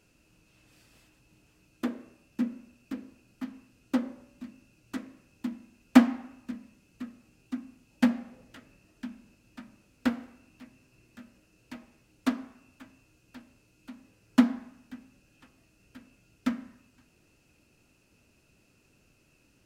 Trash Can Tap
Me gently tapping on a trash can with a wooden spoon.
can, MTC500-M002-s13, tap, trash